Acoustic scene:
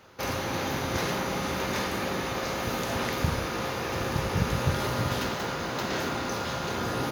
residential area